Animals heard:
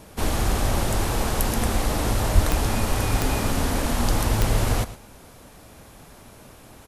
Tufted Titmouse